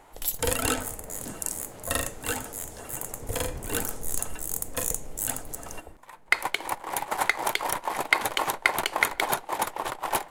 SoundScape JPPT6 ClassFinlandSounds
Portugal, soundscape, 6th-grade, Joao-Paulo-II